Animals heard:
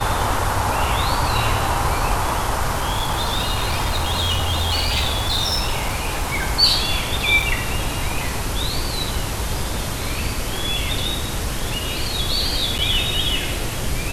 Eastern Wood-Pewee, Great Crested Flycatcher, Veery